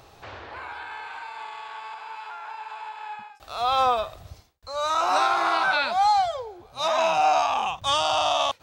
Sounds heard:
screaming, human voice